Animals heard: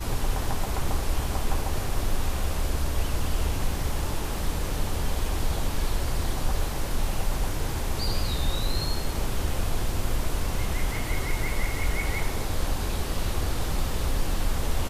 Eastern Wood pewee, Unknown Woodpecker, White-breasted Nuthatch